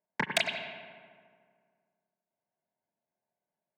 spring reverb 1
a dark and distorted percussion sound run through a spring reverb setting
hit, reverb, spring, reverberation, dark, sound, ambient, wave